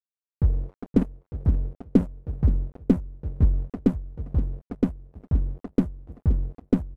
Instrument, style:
drum kit, rock